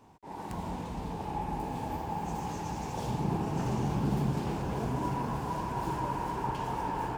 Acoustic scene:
subway station